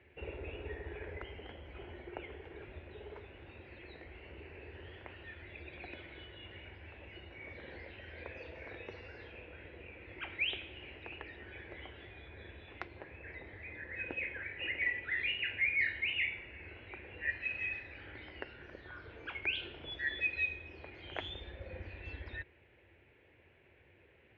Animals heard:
Hawaii Amakihi, Iiwi, Red-billed Leiothrix, Warbling White-eye